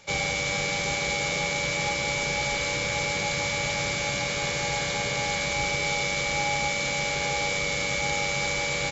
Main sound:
pump